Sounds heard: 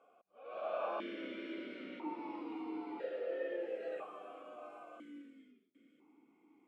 crowd, human group actions